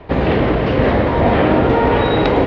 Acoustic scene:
subway station